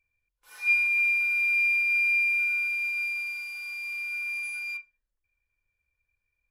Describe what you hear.
Part of the Good-sounds dataset of monophonic instrumental sounds.
instrument::flute
note::G
octave::5
midi note::67
good-sounds-id::470
dynamic_level::mf